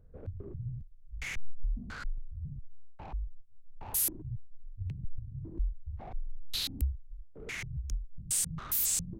Random Fliter Noise
Random noises from Sylenth 1 adjust your headphones